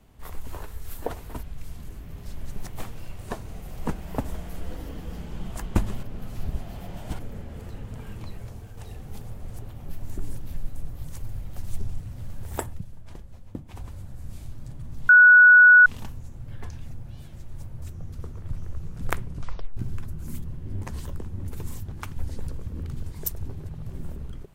Tire Roll
Rolling of a tire
Roll, Rolling-tire, Tire